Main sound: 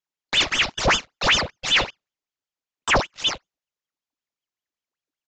throat clearing